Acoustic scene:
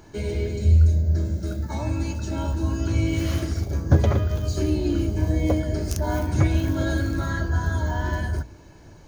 car